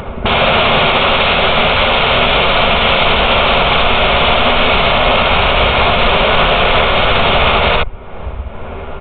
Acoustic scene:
street